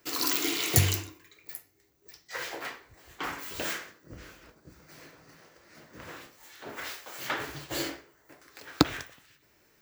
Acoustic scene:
restroom